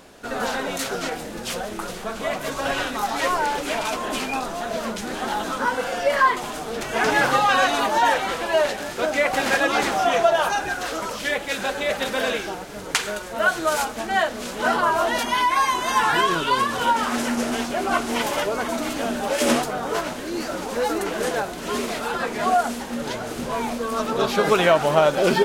market ext clothing covered alley Palestine busy crowd arabic walla and sandy steps3 Gaza 2016
market, busy, walla, clothing, Palestine